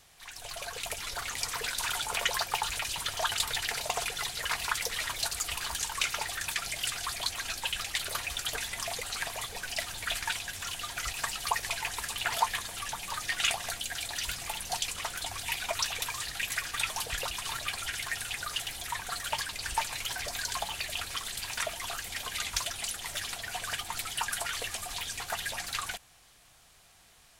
catch-basin grate 231211
23.12.2011: about 2 p.m. sound of meltwater flowing in the catch-basin grate. recorded from the ground level. Karkonoska street in Sobieszow (south-west Poland). recorder: zoom h4n; fade in/out only
water, catch-basin-grate, watercourse, drops, fieldrecording